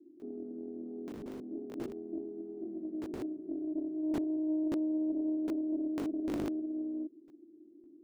This sound was recorded at some point in 2012, possibly earlier, using the iPad app AniMoog, a Roland 550W Keyboard Amp, the DM1 App for the iPad, an M-Audio PreAmp, and MultiTrack Recording Software: Sonar 6 Studio.